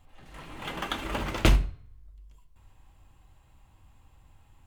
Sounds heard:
sliding door, slam, door, domestic sounds and home sounds